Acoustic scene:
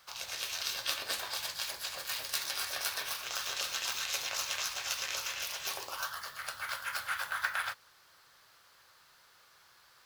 restroom